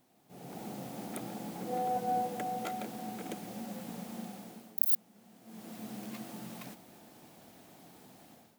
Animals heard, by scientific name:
Odontura macphersoni